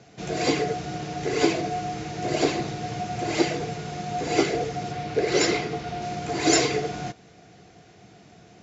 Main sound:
slide rail